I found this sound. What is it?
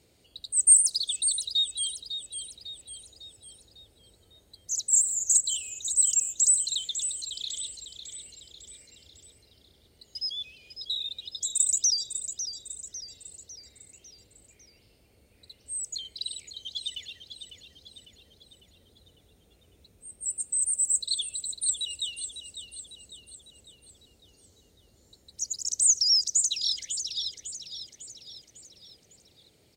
Vivanco EM35, preamp into Marantz PMD671.
rodhake, cervenka-obecna, petirrojo, erithacus-rubecula, forest, pettirosso, bird, crvendac, rodhals, rudzik, rotkehlchen, slavik-cervienka, roodborst, punarinta, pisco-de-peito-ruivo, nature, rodstrupe, rougegorge, spring, vorosbegy, field-recording, robin, birdsong